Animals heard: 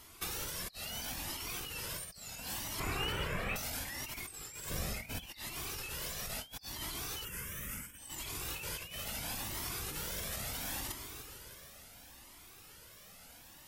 Common Bulbul, White-browed Robin-Chat